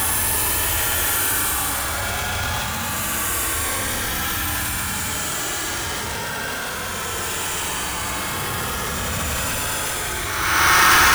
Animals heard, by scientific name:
Isophya camptoxypha